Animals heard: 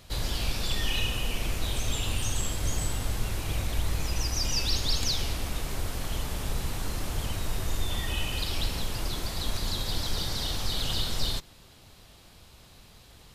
Blackburnian Warbler, Chestnut-sided Warbler, Ovenbird, Red-eyed Vireo, Wood Thrush